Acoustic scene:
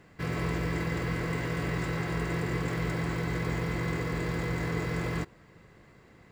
kitchen